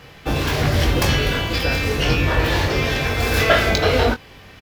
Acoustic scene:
restaurant